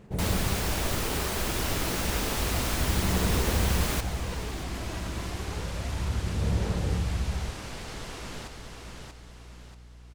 Veneitä ohi salmessa / Boats passing in a narrow strait, waves
Moottoriveneitä ohi kapeassa salmessa. aaltoja rantaan.
Paikka/Place: Suomi / Finland / Barösund
Aika/Date: 25.07.1991